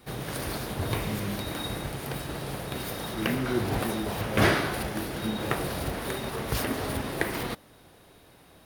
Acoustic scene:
subway station